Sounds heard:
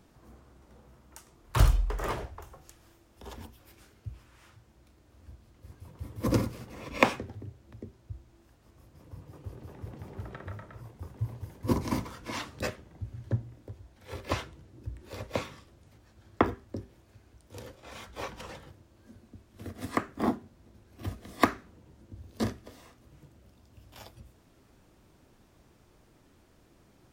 cutlery dishes, window open close